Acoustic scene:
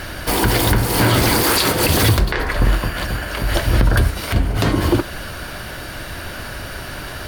kitchen